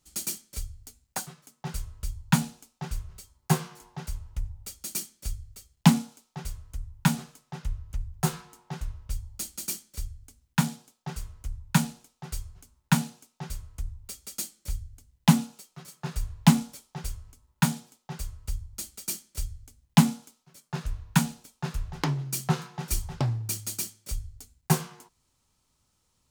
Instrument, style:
drum kit, neworleans